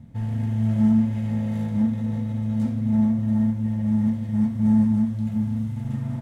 Queneau Grince Chaise Table 02
frottement grincement d'une chaise sur le sol